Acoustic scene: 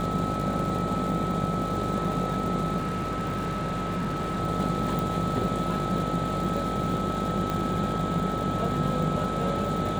subway